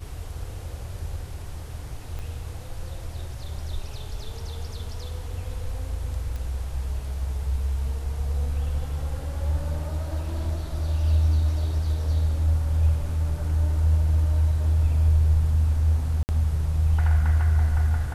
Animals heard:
Ovenbird, Yellow-bellied Sapsucker